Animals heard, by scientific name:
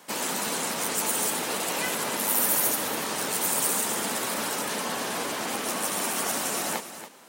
Chorthippus mollis